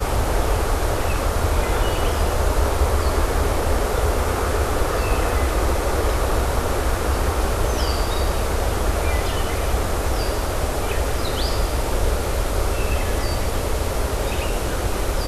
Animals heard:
Wood Thrush, unidentified bird